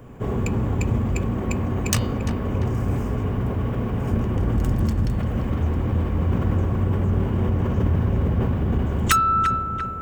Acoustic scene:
car